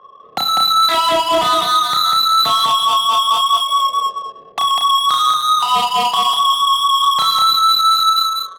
melody dist guitarish 114bpm
synth melody through a guitar gt6 multi fx